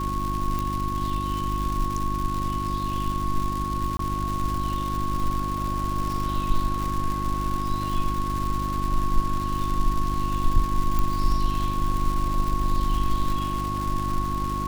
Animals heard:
Red-eyed Vireo